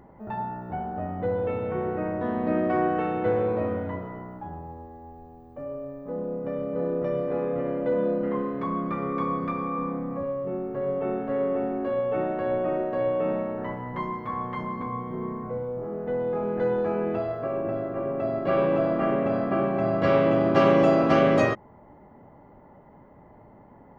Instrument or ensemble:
solo piano